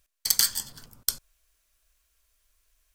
#1 Metal Click
Probably with a Tin Can.
Metal, Metallic